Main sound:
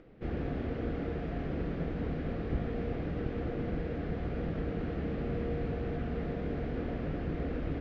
fan